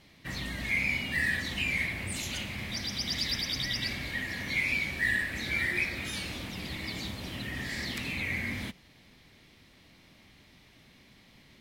Springs Birds Mexico City Feb 2013
Bird Springs in the City of Mexico, Recorded with my Tascam DR-5
February-2013-spring, Nature-in-the-Asphalt-Jungle, birds, birds-in-Mexico-City-morning